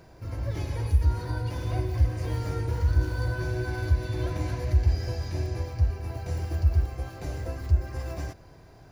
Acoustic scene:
car